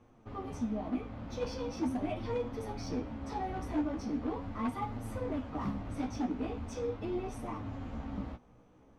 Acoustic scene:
bus